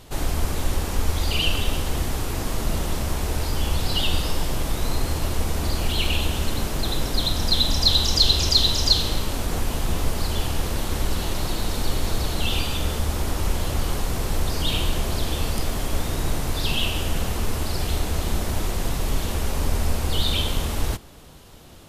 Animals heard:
Eastern Wood pewee, Ovenbird, Red-eyed Vireo